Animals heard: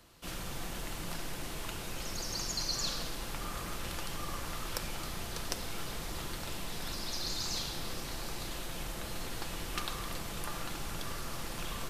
American Crow, Chestnut-sided Warbler